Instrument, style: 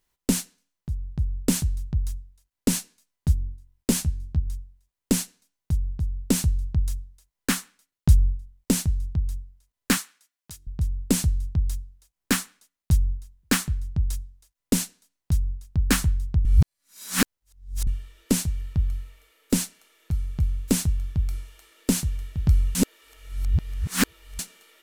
drum kit, funk